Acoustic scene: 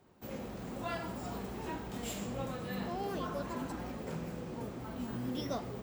cafe